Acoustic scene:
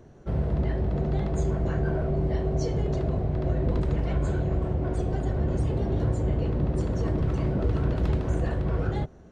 bus